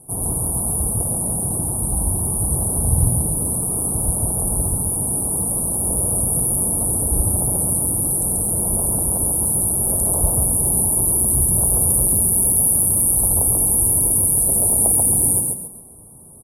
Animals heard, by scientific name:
Okanagana hesperia